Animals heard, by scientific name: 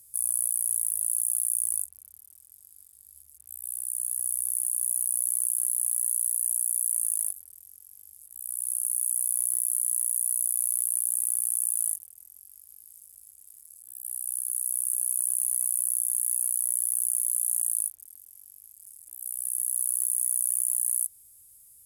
Gampsocleis glabra